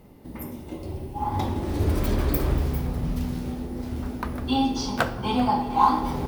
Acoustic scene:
elevator